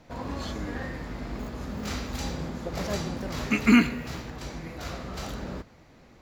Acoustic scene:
cafe